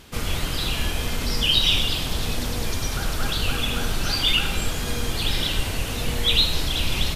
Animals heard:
American Crow, Blue Jay, Chipping Sparrow, Red-eyed Vireo, Wood Thrush